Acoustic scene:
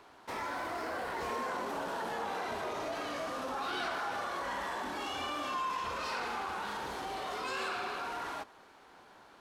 crowded indoor